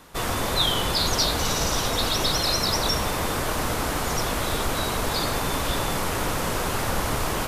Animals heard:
Dusky Flycatcher, Fox Sparrow, MacGillivray's Warbler, Mountain Chickadee